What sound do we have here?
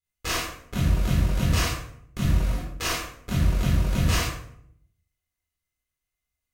Atari ST Beat 04
Beats recorded from the Atari ST
Atari, Drum